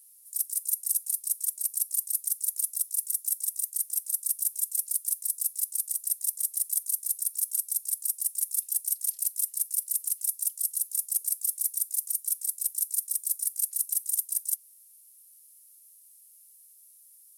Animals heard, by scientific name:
Decticus verrucivorus